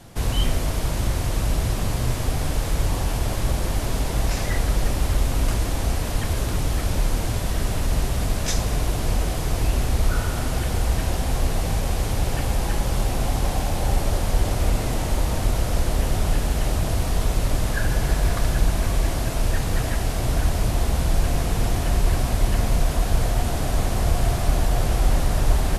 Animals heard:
American Robin, unidentified bird